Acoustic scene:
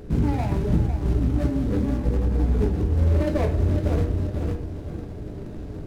car